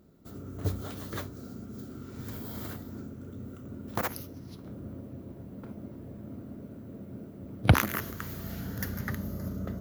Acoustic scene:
car